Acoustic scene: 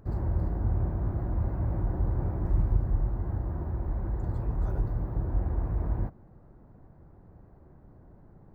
car